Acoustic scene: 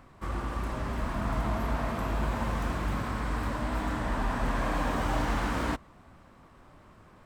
street